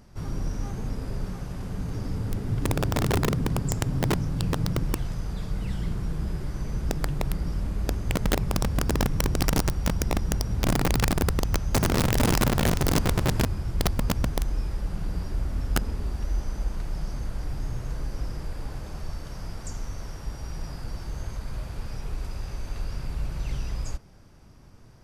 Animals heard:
Boat-billed Flycatcher, Rufous-capped Warbler